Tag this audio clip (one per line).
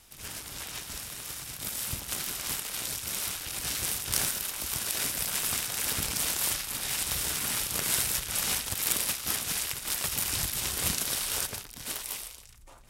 mercado
saquinho-pl
stico
plastic
sacola-pl